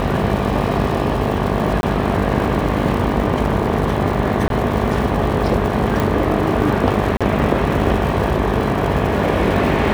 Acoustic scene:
street